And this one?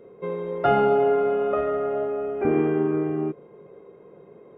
A small lyrical phrase expressing loss.
contemplation, good-bye, sadness, sorrow